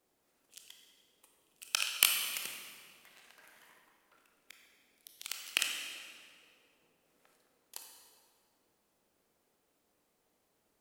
I recorded sound of a bark tree.
forest, tree, bark